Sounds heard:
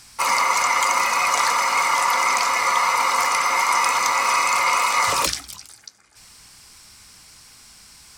running water